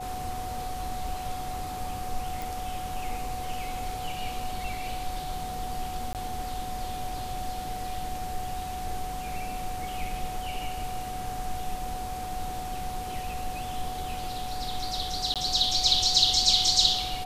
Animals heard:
American Robin, Ovenbird, Scarlet Tanager